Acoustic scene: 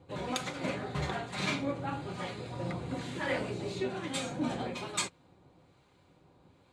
restaurant